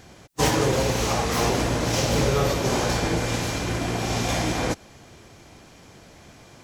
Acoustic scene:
subway station